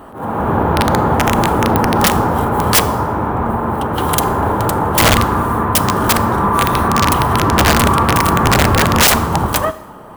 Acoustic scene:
car